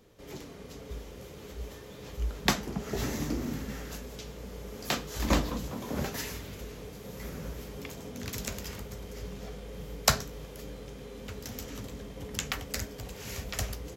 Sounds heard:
footsteps, keyboard typing